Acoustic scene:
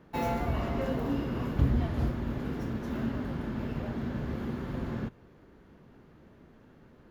subway